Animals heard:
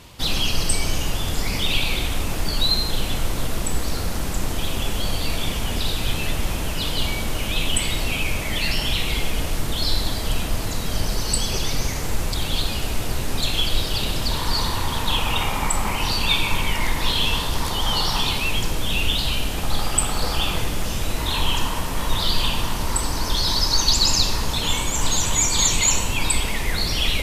Black-and-white Warbler, Black-throated Blue Warbler, Chestnut-sided Warbler, Hairy Woodpecker, Ovenbird, Red-eyed Vireo, Rose-breasted Grosbeak, Unknown, Yellow-bellied Sapsucker